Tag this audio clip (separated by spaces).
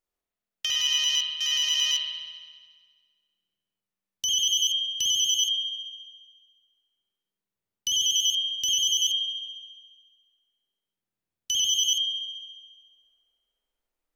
8210 cellphone mobile mobilephone nokia ringtone